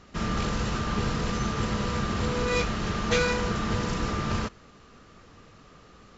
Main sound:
slide rail